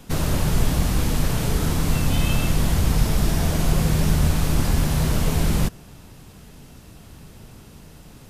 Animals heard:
Red-breasted Nuthatch